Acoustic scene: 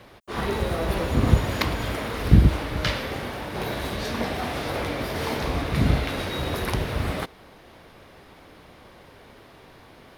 subway station